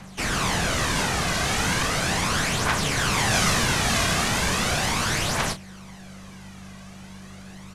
Wellen am Meer
Just some wave records
coast, sea, shore, wave